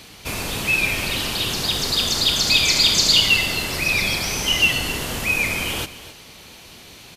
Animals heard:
American Robin, Black-throated Blue Warbler, Ovenbird